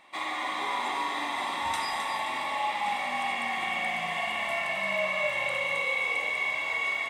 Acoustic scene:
subway